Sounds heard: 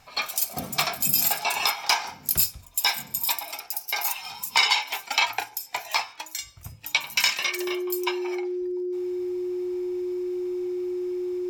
cutlery dishes